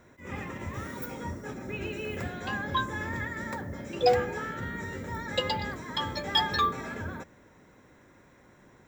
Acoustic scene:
car